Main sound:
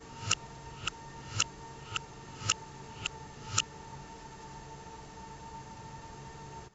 valve